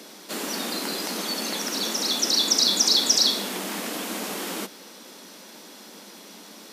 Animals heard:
Ovenbird, Winter Wren